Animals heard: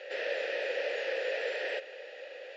Golden-crowned Kinglet